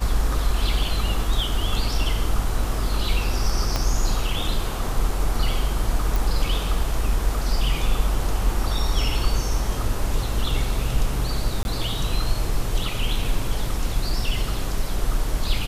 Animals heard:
Black-throated Blue Warbler, Black-throated Green Warbler, Eastern Wood pewee, Red-eyed Vireo, Scarlet Tanager